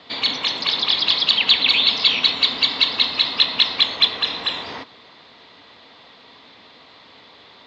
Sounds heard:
bird vocalization and bird call and bird song, bird, wild animals, animal